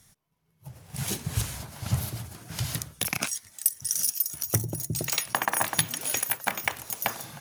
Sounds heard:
keychain